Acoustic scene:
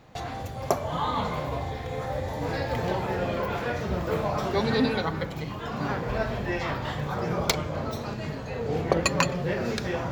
restaurant